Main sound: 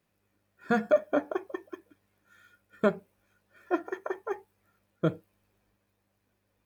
laughter